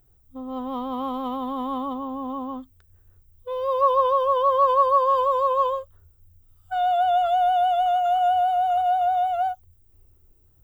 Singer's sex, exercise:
female, long tones